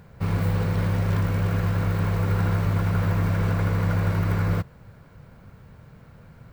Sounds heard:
microwave